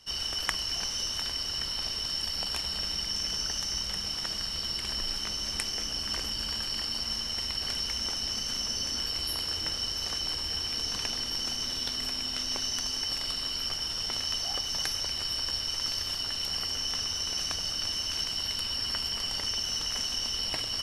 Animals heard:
White-eared Ground-Sparrow